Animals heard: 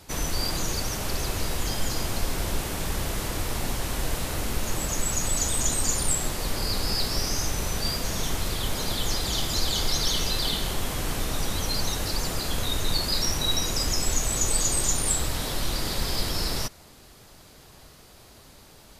Black-throated Blue Warbler, Black-throated Green Warbler, Blackburnian Warbler, Hermit Thrush, Magnolia Warbler, Nashville Warbler, Ovenbird, Winter Wren